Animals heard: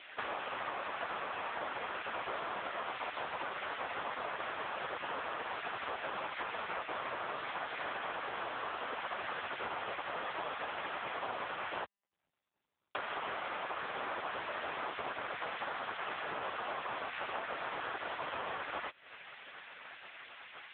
Brown Creeper